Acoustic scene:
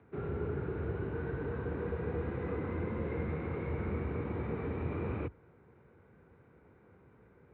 subway